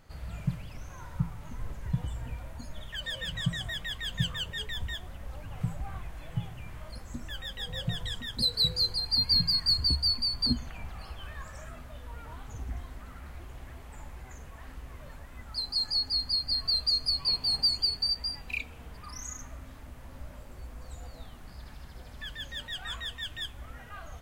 FR.BirdChatAmbience.28
It jumps...twirls...chats...jumps...
ambience, field-recording, kids, nature